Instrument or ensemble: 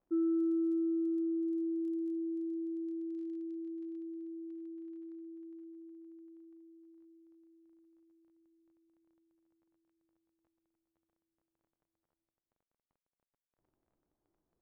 vibraphone